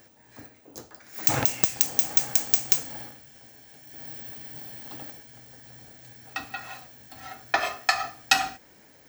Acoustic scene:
kitchen